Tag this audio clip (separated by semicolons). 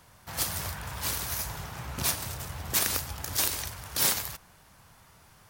foley; walk; outside